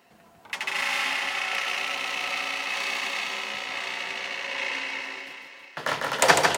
HAMOUDA Sirine 2014 2015 creakingDoor
Second track (7 seconds)
I recorded a door and i changed the speed rate (-22.641).
I increased the volume (+40%)
Typologie (Cf. Pierre Schaeffer) : V (Continu varié)
Morphologie (Cf. Pierre Schaeffer) :
1- Masse:
- Son "cannelé"
2- Timbre harmonique: terne
3- Grain: rugueux
4- Allure: plusieurs vibrato
5- Dynamique : l’attaque du son est violent
6- Profil mélodique: glissante, avec une séparation vers la fin
7- Profil de masse
Site : 1 strat de son qui descend dans le grave.
Calibre :
door, squeak, creak, hinge